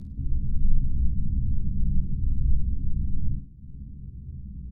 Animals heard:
Ovenbird, Red-eyed Vireo, Scarlet Tanager